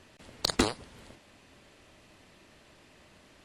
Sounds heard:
fart